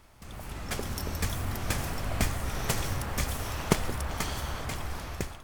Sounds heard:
waves and surf, ocean, water